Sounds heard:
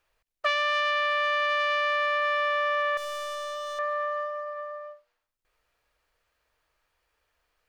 trumpet, brass instrument, musical instrument, music